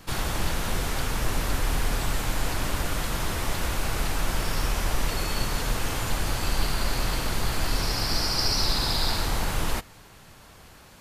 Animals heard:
Black-throated Green Warbler, Dark-eyed Junco, Pine Warbler